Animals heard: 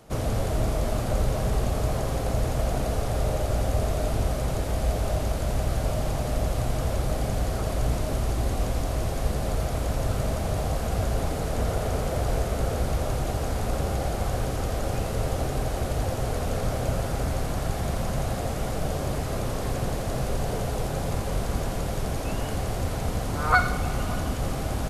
Canada Goose